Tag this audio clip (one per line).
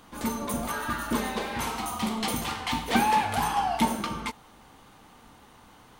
percussion
indonesia
singing
birthday
sundanese